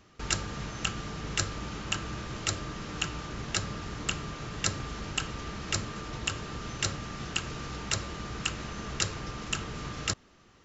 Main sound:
valve